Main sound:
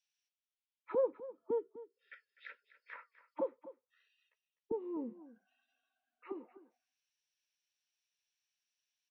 sniff